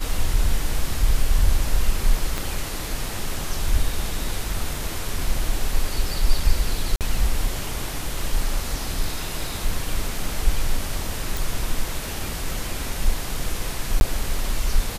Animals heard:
Mountain Chickadee, Yellow-rumped Warbler